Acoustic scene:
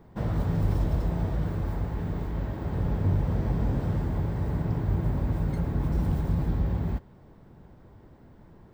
car